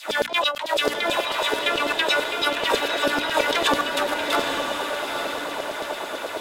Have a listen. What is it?
fiddle melody 05
here the fiddler is picking the strings with his fingers as opposed to
bowing it (as is heard in my other fiddle samples on this site)